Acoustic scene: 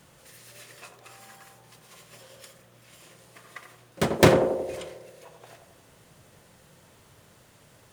kitchen